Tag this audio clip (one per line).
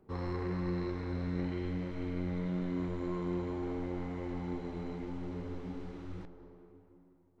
voice
shaman
wooo
utulation